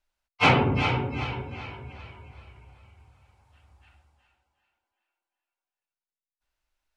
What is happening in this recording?
Horror Stinger 6
This stinger is best suited to horror contexts.
It could be used to support an anxiety inducing occurrence.
Low-frequency rumble and mid-frequency echoey metallic stab.
Designed sound effect.
Recording made with a contact microphone.
anxiety, danger, eerie, killer, metallic, scare, scary, stab, stinger, threat, unsettling